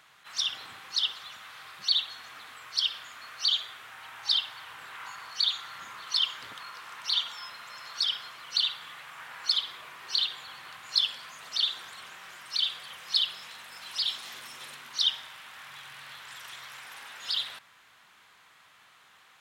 Sound of whistling birds (or just one, don't know). Recorder with a Behringer ECM8000.